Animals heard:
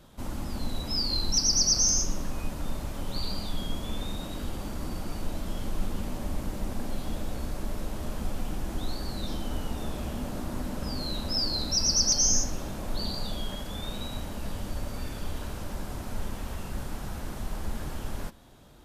Black-throated Blue Warbler, Black-throated Green Warbler, Blue Jay, Eastern Wood pewee, Hermit Thrush